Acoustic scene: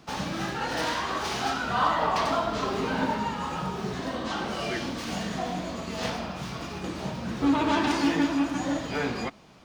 crowded indoor